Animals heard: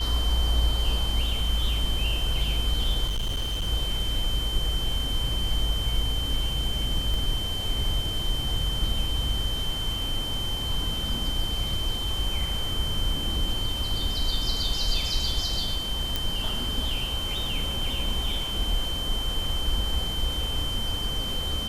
Ovenbird, Scarlet Tanager